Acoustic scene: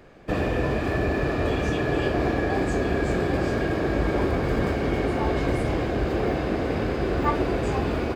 subway